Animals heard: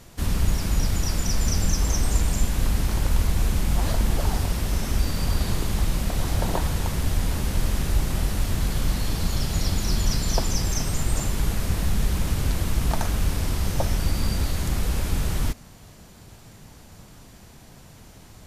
Black-throated Green Warbler, Blackburnian Warbler, Ovenbird